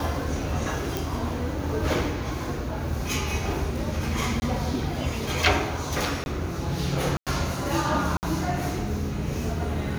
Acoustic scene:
restaurant